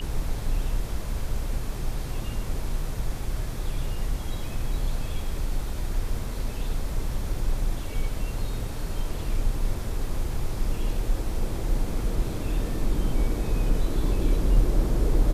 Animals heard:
Hermit Thrush, Red-eyed Vireo